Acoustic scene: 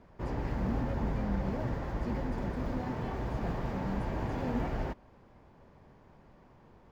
car